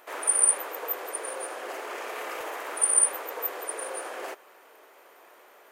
high-pitched sound from a truck's brakes, heavily processed to resemble the call of a bat, bird or something/el ruido de los frenos de un camin procesado para parecerse al canto de un murcilago, un pjaro o algo